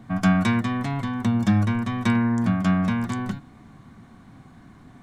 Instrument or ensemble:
acoustic guitar